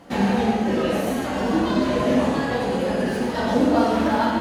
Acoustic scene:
crowded indoor